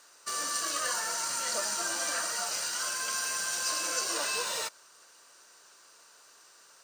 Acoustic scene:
restaurant